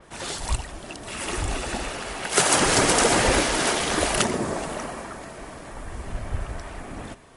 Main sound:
waves